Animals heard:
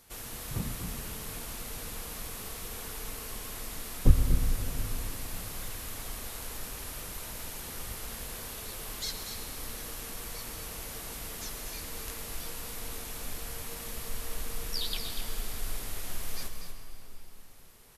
Eurasian Skylark, Hawaii Amakihi